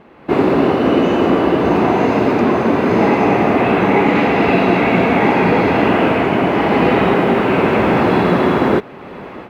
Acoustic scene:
subway station